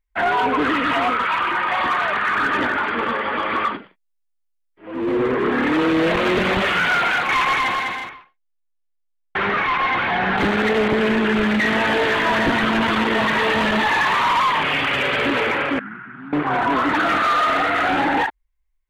Car applying breaks at high speed. 11 Sounds. If you can make a million bucks off it, awesome!
brakes, breaks, car, engine, rev, revving, screech, screeching, stop